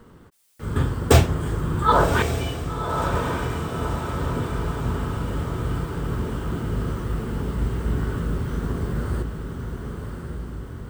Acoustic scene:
residential area